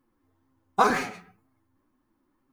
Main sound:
sneeze